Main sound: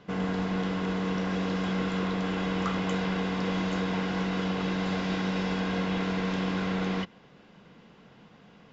pump